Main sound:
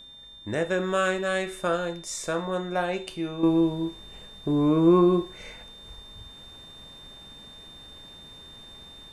sigh